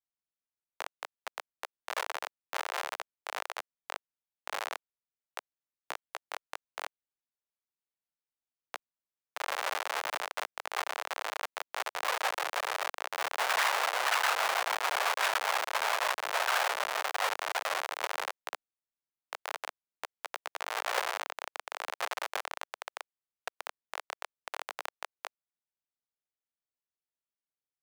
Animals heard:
Hawaii Amakihi